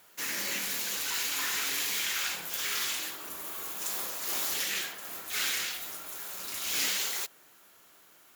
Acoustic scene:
restroom